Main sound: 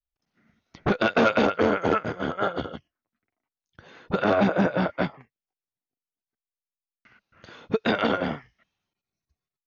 throat clearing